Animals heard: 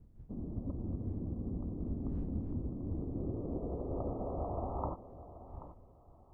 Ovenbird